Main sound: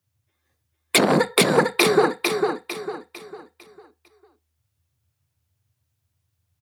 cough